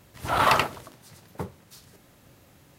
Close curtains
blinds, close, closing, curtains, opening, window